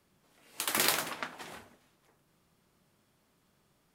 A shower curtain being pulled shut